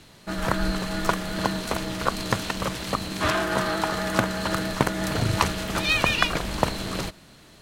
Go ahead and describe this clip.
Evil Horse
A horse in London is actually an alien monster
monster, horse, big-ben